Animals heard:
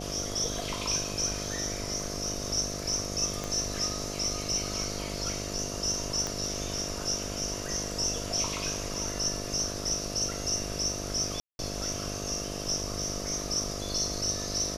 Black-throated Antbird, Russet-backed Oropendola, Undulated Tinamou, White-winged Becard, unidentified bird